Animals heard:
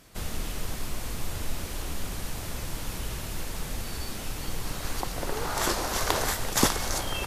Hermit Thrush